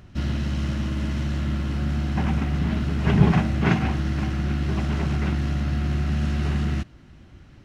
A stereo field-recording of a steel tracked 6 ton excavator digging stony ground. Rode NT-4 > Fel battery pre-amp > Zoom H2 line-in.
digger, tracks, machinery, xy, excavator, diesel, digging, excavating, field-recording